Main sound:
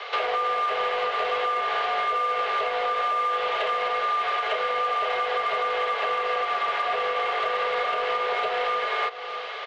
slide rail